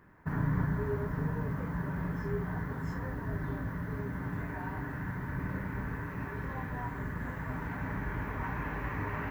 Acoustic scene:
street